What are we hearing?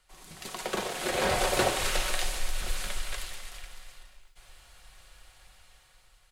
A Tree Falling Down
We were cutting down giant trees the other day on our farm, and I recorded this amazing sound. A great, clean recording!
forest, flora, tree